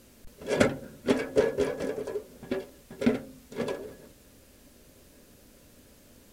the sound of a cover on the end of a stove pipe as it is rattled by
wind (wind is not heard); not processed; recorded here in Halifax
field-recording, rattle, stove-pipe, wind